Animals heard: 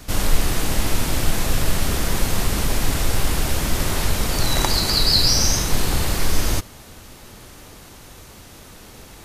Black-throated Blue Warbler